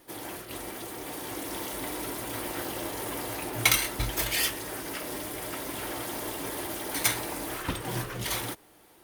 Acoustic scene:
kitchen